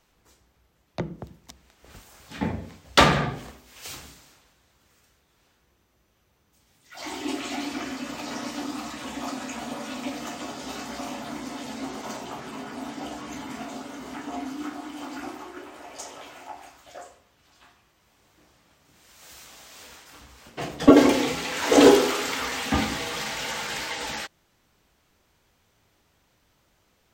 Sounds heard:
footsteps, toilet flushing